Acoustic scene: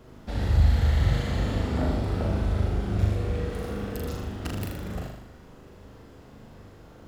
residential area